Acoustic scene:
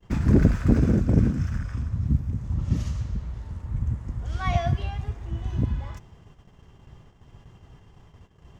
residential area